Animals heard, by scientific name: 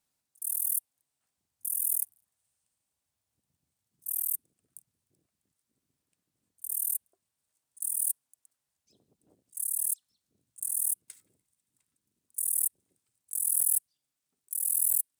Eugaster guyoni